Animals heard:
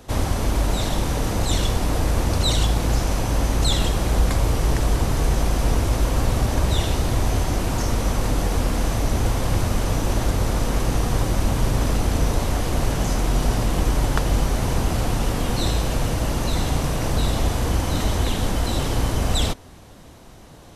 Boat-billed Flycatcher